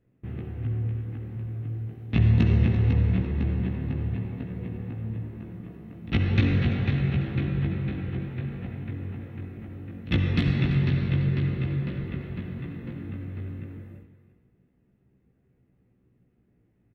Suspense Bass
Play the note of D to F# on a fender musicmaster bass ran thru Axe-FX. Recorded @ 120BPM